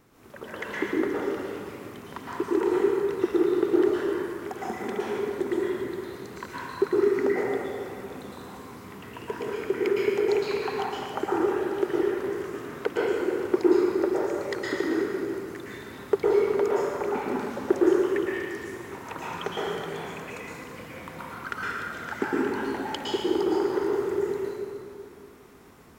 WATRMisc glacier melting and trickling through some rocks TK SASSMKH8020
Ice melting and trickling through some rocks at the edge of a glacier. At the end there is some rockfall happening in the distance.
Microphones: Sennheiser MKH 8020 in SASS
Recorder: Zaxcom Maxx